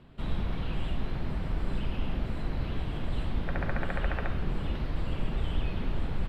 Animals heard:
Downy Woodpecker, Red-eyed Vireo, Unknown